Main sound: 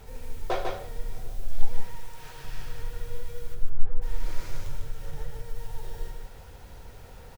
mosquito